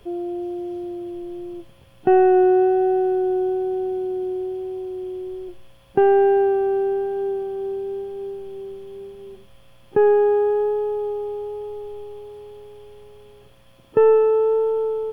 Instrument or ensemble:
electric guitar